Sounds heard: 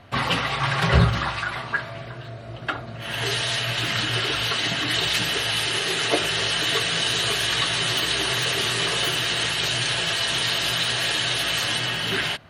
running water, toilet flushing